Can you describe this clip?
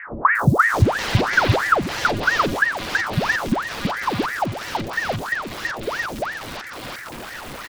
Action Intro
Original Action Musical Promo Intro/Outro.